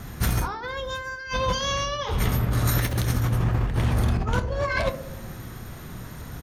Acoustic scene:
residential area